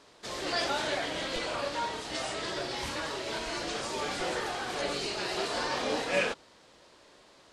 nyc esb mcdonalds
Inside the McDonald's across from the Empire State Building in New York City recorded with DS-40 and edited in Wavosaur.
field-recording, new-york-city, urban, ambiance